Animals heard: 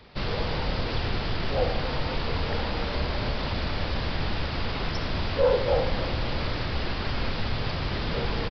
Rufous-capped Warbler